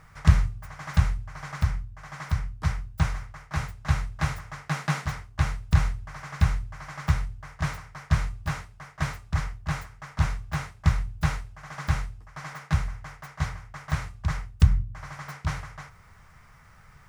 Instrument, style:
drum kit, jazz